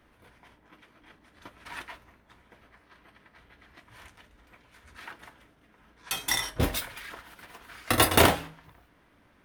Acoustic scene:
kitchen